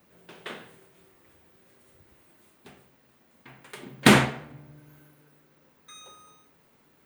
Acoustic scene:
kitchen